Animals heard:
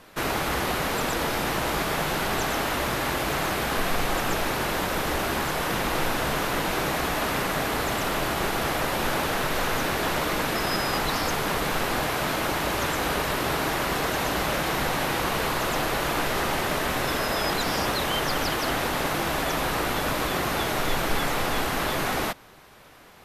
American Pipit, White-crowned Sparrow